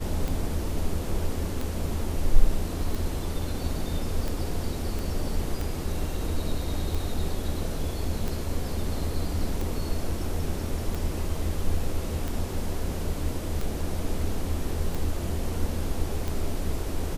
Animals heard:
Winter Wren